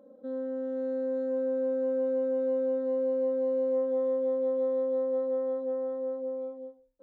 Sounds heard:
wind instrument and woodwind instrument, musical instrument, music